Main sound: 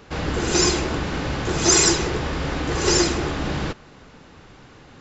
slide rail